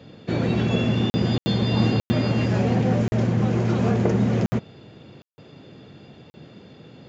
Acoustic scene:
subway